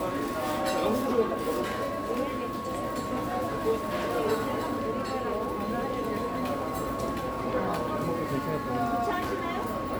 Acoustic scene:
crowded indoor